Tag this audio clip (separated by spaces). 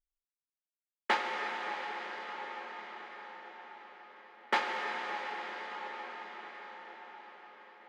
drums one-shot snare